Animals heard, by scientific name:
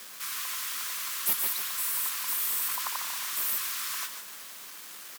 Steropleurus andalusius